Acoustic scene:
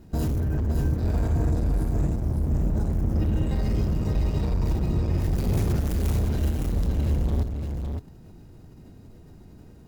car